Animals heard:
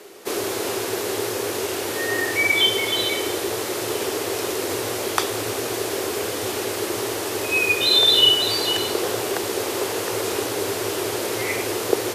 Hermit Thrush, Veery